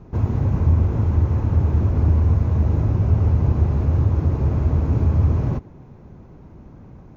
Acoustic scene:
car